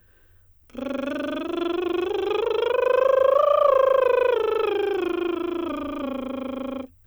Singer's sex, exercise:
female, scales